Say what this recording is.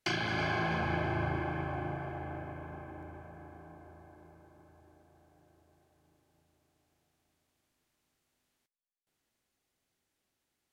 THE CLOUD in A
I wanted a sound similar to the famous "Cloud" sound in Star Trek: The Motion Picture, which was created using a very unusual instrument called a Blaster Beam. I created this version using harpsichord and clavichord samples with some distortion, chorus and reverb.